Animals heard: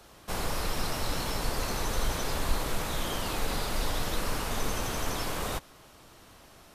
Mountain Chickadee, Yellow-rumped Warbler